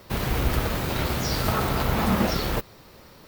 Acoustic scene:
park